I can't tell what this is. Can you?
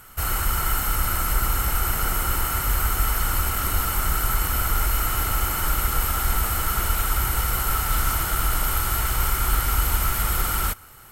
Gas Oven
Sound burning gas on the oven.